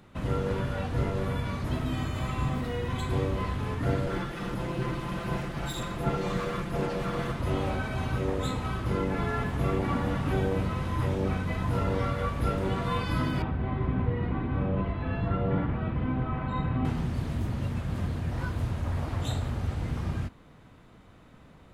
Recording of the carousel at the National Mall in DC.
carousel, merry-go-round, park, ride